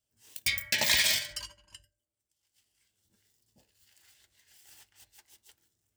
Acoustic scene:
kitchen